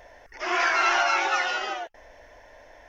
STUPID SCARED PEOPLE
Meant to sound like a bunch of scared stupid teens(?) screaming (me). All parts recorded with a CA desktop microphone. And layered in Audacity. One funny girly scream stands out from the other mostly male screams. (Not so) Perfect for Halloween.
screaming, scream, aaaaaah, scared, fear, aah, stupid, funny, scary, aaah, yell, horror, silly